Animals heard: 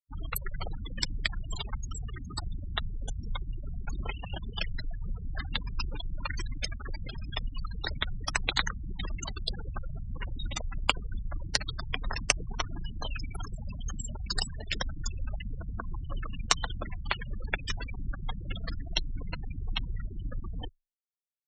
Black-throated Blue Warbler, Blackburnian Warbler